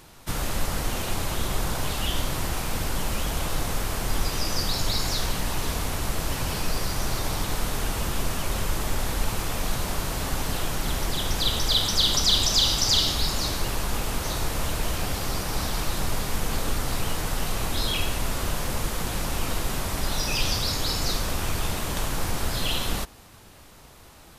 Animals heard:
Chestnut-sided Warbler, Northern Parula, Ovenbird, Red-eyed Vireo